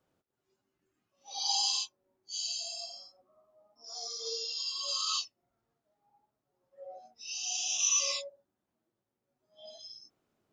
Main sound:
sniff